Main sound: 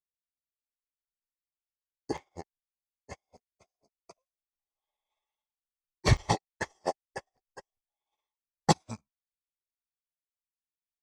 cough